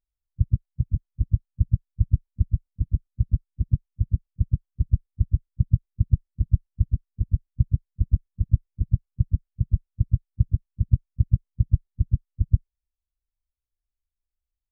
heartbeat-150bpm
A synthesised heartbeat created using MATLAB.
heart, heart-beat, heartbeat